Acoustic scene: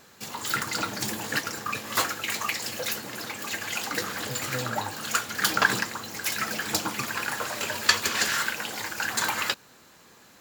kitchen